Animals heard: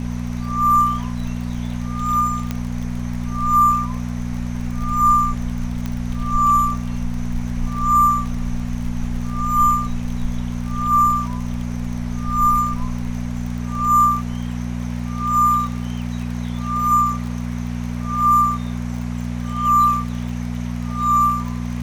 Tropical Boubou